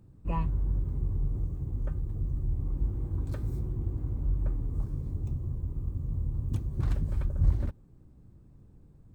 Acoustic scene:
car